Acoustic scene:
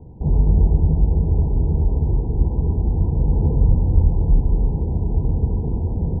car